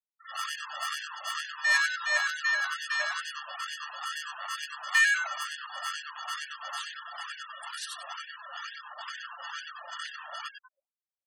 ATM (automated teller machine) // Pankkiautomaatti
Paying a bill with barcode using ATM. Beeping, printing receipt.
Lasku maksetaan viivakoodilla pankkiautomaatilla, piipityksiä, kuitin tulostus, laitteen loksahduksia, lähiääni.
Date/aika: 1995
Place/paikka: Vihti
automated-teller-machine, field-recording, finnish-broadcasting-company, kuitin-tulostus, pankkiautomaatti, piipitys, printing-receipt